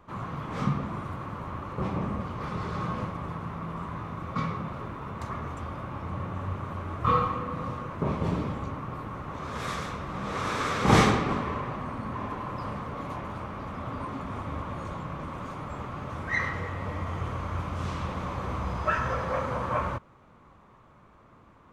Downtown LA 09
One in a set of downtown los angeles recordings made with a Fostex FR2-LE and an AKG Perception 420.